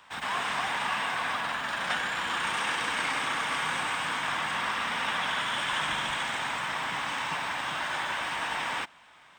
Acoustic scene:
street